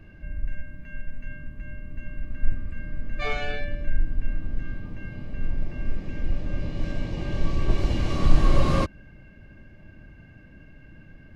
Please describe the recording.
Loco Passing
A stereo recording of a locomotive passing at speed at an intersection of road and rail. No , it is not the best recording. The opportunity presented itself so i had to make do with what was at hand. There is a bit of wind noise. Apologies